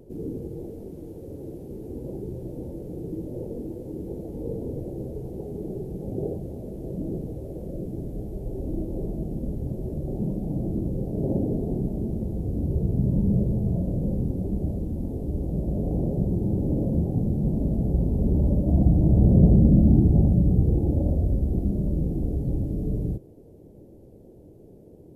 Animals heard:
Gray-crowned Rosy-Finch